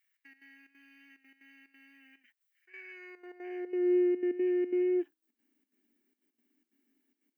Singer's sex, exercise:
male, long tones